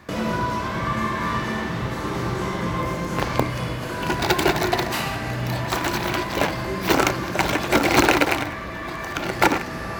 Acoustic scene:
cafe